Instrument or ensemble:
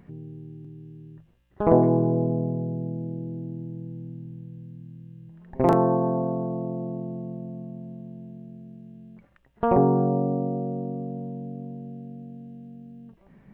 electric guitar